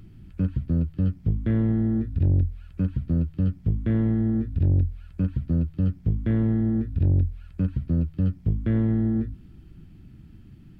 FunkBass GrooveLo0p Gm 7
Funk Bass Groove | Fender Jazz Bass
Ableton-Bass, Ableton-Loop, Bass, Bass-Groove, Bass-Loop, Bass-Recording, Bass-Sample, Bass-Samples, Beat, Compressor, Drums, Fender-Jazz-Bass, Fender-PBass, Fretless, Funk, Funk-Bass, Funky-Bass-Loop, Groove, Hip-Hop, Jazz-Bass, Logic-Loop, Loop-Bass, New-Bass, Soul, Synth-Bass, Synth-Loop